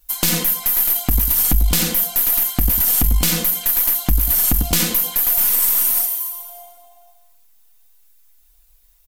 Odd-Time clip 140BPM
140, electronic-music, strings, BPM, odd-time-signature, snickerdoodle